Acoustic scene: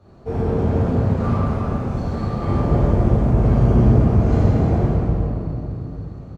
bus